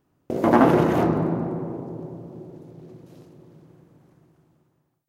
Recordings of different percussive sounds from abandoned small wave power plant. Tascam DR-100.
ambient, drum, field-recording, fx, hit, industrial, metal, percussion